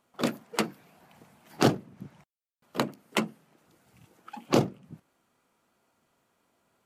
Opening and closing a car door
Opening and closing the passenger-side door of a 2007 Toyota Camry.
Camry, close, closing, door, opening